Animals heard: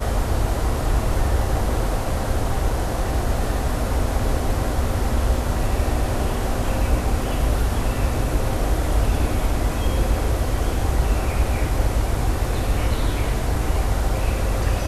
American Robin